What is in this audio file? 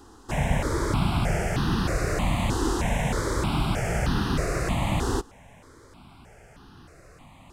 Arcelor warmwalserij
This recording is a mix of a mono recording, done with a Sanken CS3e on a Roland R-26, and a stereo recoring, with pair of DPA 4060 on a Sound Devices 702, of the same scenery, yet from a different listening point. The mono and stereo file were then put together in reaper.
The recording was done in the hot strip mill of Arcelor Mittal on the 6th of march 2015.